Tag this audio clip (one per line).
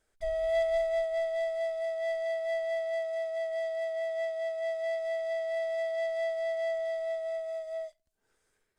e2
pan
pipe